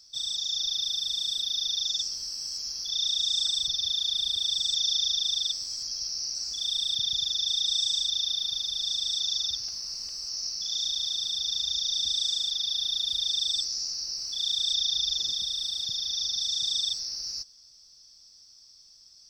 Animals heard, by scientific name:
Teleogryllus mitratus